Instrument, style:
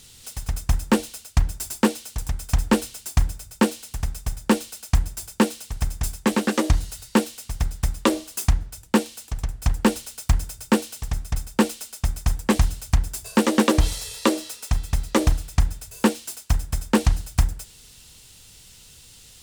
drum kit, rock